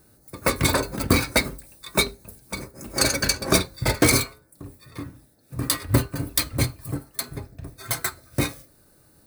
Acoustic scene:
kitchen